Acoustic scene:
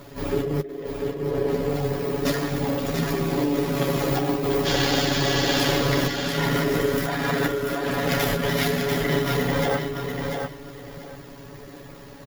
cafe